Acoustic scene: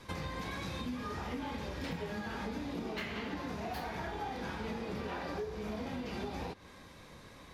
cafe